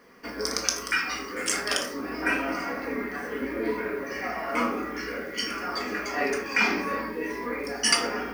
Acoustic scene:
restaurant